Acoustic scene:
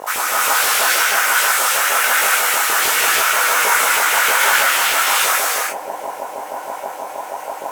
restroom